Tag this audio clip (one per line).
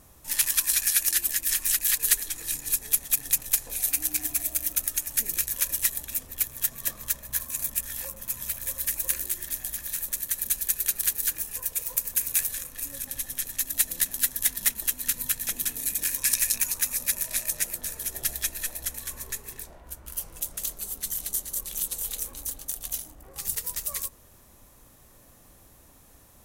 aes
Fieldrecording
Lama
Sonicsnaps